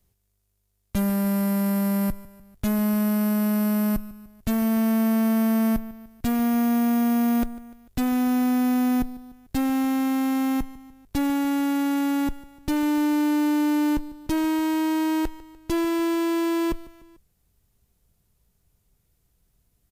this is a multisample of my stylophone as i move up the notes then after reaching the top i sweep upwards on the notes. this is of moderate quality, is a dry signal, but it is probably badly out of tune
moderate-quality, stylophone, electronic, detuned